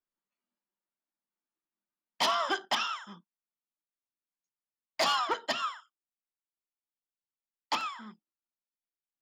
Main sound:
cough